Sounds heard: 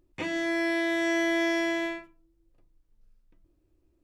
bowed string instrument, musical instrument, music